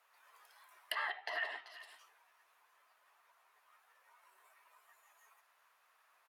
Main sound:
throat clearing